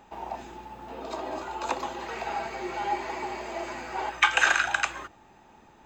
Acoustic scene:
cafe